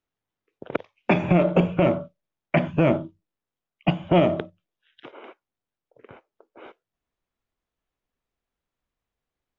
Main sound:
cough